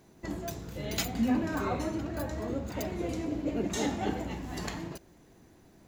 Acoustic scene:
restaurant